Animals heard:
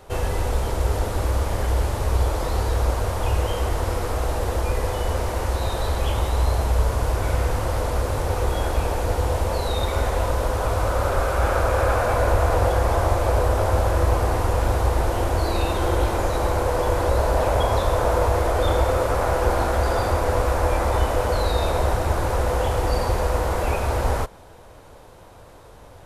Eastern Wood-Pewee, Red-winged Blackbird, Wood Thrush, unidentified bird